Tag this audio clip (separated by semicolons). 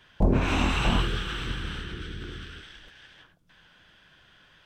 processed; voice; cat; dragon; animal